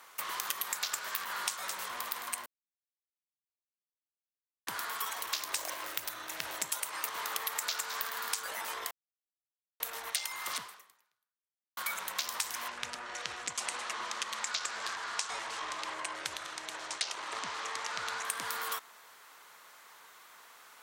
repetitive loop acidized and rendered in high quality.
ambient, beats, drone, idm